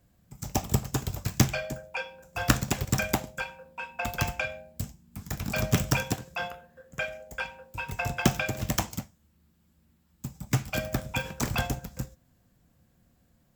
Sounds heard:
keyboard typing, phone ringing